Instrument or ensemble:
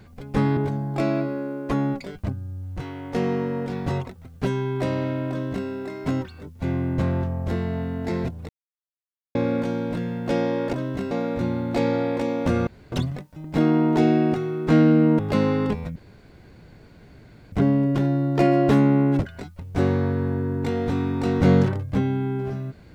acoustic guitar